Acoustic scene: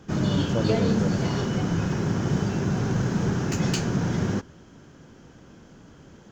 subway